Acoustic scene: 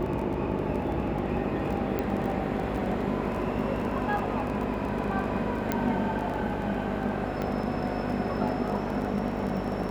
subway station